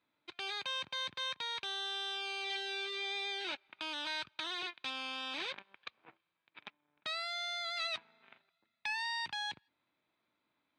CTCC FUZZ 03
Guitar fuzz loops of improvised takes.
fm, guitar, fuzz, 100